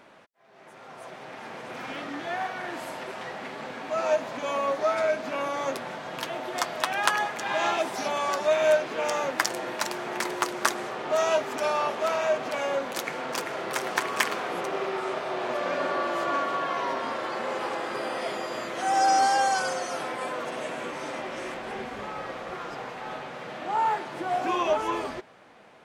This was recorded at the Rangers Ballpark in Arlington on the ZOOM H2. Crowd chanting, "Let's Go Rangers!" to the organ. Some booing.